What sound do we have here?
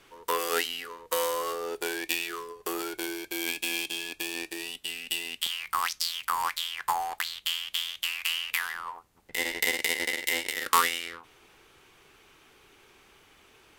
Turkic Jews Harps Improv
Two kinds of Jew's Harps (mouth harps), from the instrument collection of my friend in Kashiwa, Japan. She did a a really nice improvisation that includes low and high sounds, calm and crazy patterns, and even a kind of vocoding (synthesizer voice like sound) near the end.
Recorded with Zoom H2n in MS-Stereo.